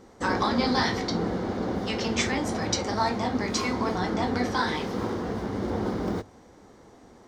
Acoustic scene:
subway